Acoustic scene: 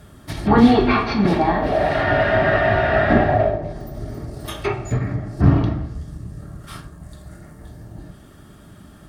elevator